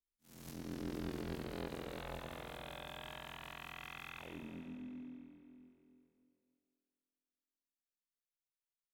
space engine
effect, fx, synth